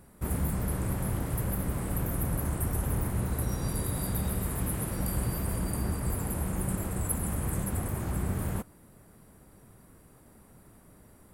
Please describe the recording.
Bats ambience 3
Bats with city ambience, distant truck pass.
From a recording made underneath the 'Congress Bridge' in Austin Texas which is home to a large bat colony.
ambience, bats, field-recording